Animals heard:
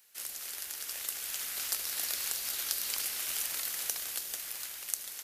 Ovenbird